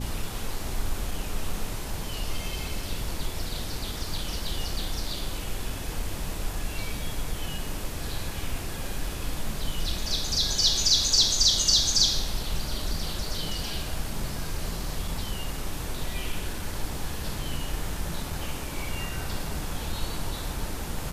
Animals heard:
Blue Jay, Hermit Thrush, Ovenbird, Red-eyed Vireo, Wood Thrush